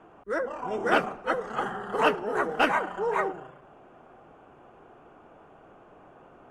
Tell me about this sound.
Dog sounds made by human2
These are dog sounds made by a small group of people and is very cartoonish.
cartoon, human, dog, bar, growl